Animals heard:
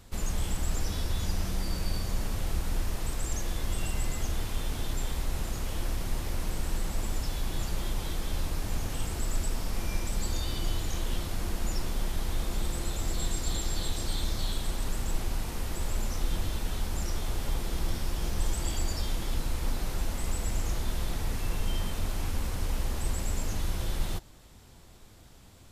Black-capped Chickadee, Black-throated Green Warbler, Hermit Thrush, Ovenbird